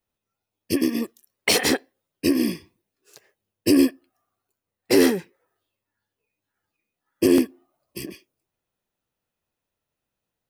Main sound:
throat clearing